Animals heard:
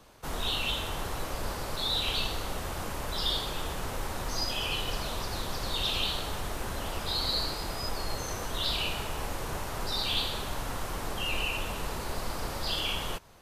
Black-throated Blue Warbler, Black-throated Green Warbler, Ovenbird, Red-eyed Vireo